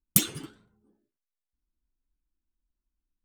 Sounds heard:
thump and thud